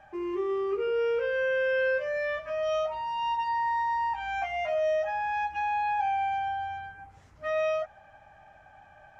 Ralph Vaughn Williams' Six Studies in English Folk Song II practice performance session